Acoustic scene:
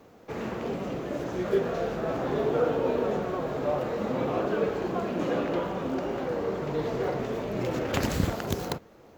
crowded indoor